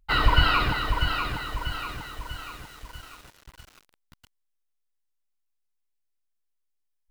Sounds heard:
gull and seagull, bird, wild animals, animal